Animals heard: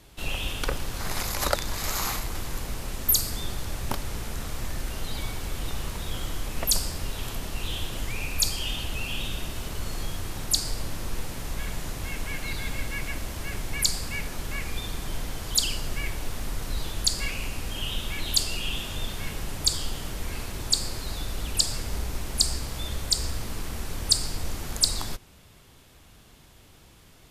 Eastern Chipmunk, Red-eyed Vireo, Scarlet Tanager, White-breasted Nuthatch